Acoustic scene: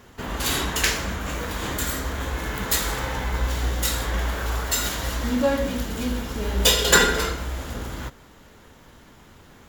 cafe